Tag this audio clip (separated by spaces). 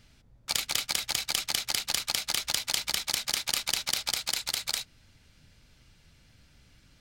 650d apogee apogee-mic canon mic rapid reference shutter t4i